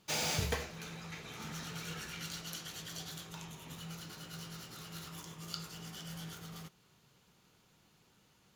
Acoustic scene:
restroom